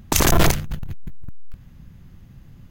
Viral Noisse FX 01